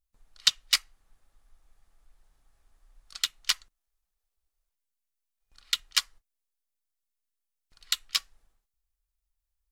A hole puncher punches holes.
punching, punch, puncher, hole, office